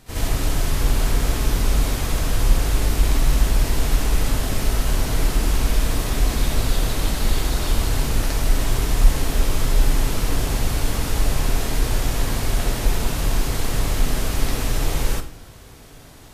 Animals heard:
Ovenbird